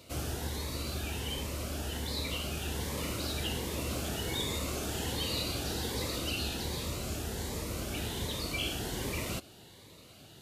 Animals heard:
Hermit Thrush, Ovenbird, Red-eyed Vireo